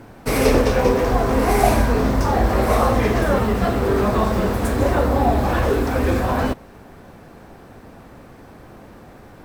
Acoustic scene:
cafe